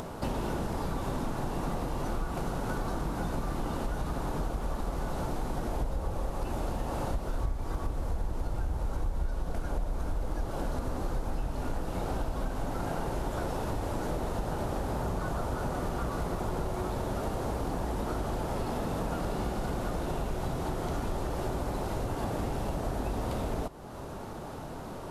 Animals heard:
Canada Goose